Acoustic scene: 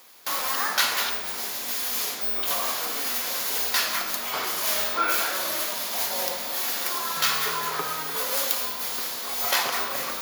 cafe